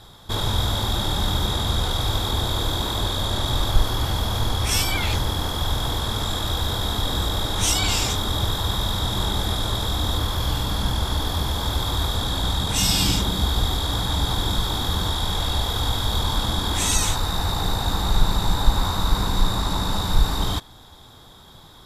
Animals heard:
Gray Catbird